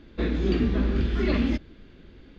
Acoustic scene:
cafe